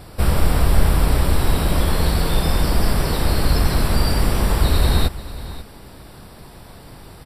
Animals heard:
Winter Wren